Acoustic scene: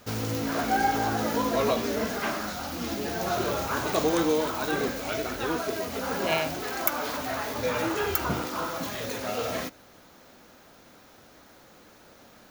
restaurant